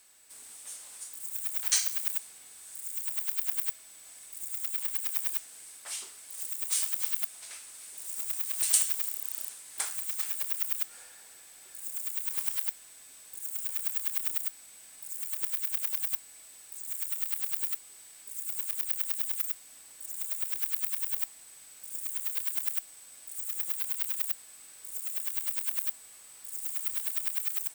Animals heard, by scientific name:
Parnassiana chelmos